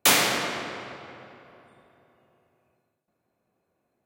Small Plate 04
Impulse response of an American made stainless steel analog plate reverb. There are 5 impulses of this device in this pack, with incremental damper settings.
Impulse, Response